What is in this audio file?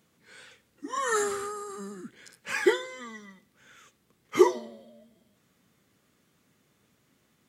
gasps effort
gasping like making effort or receiving a punch in the belly.
breath, breathing, effort, gasp, heavy